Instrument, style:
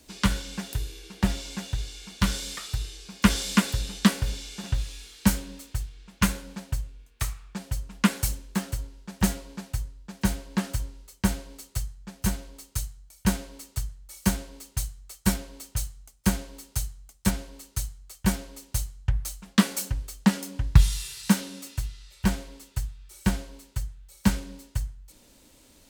drum kit, rock